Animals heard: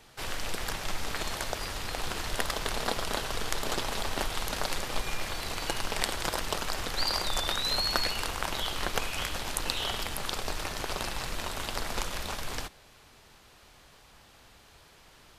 Eastern Wood pewee, Hermit Thrush, Scarlet Tanager